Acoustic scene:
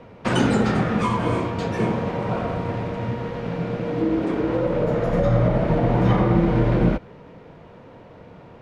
elevator